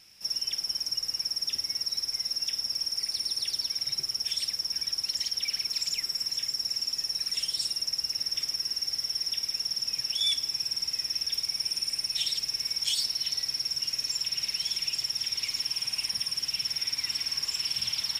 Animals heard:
Meyer's Parrot